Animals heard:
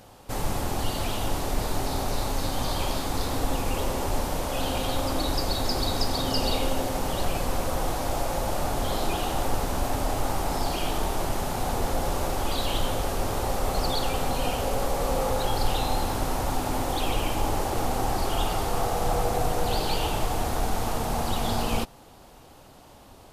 Ovenbird, Red-eyed Vireo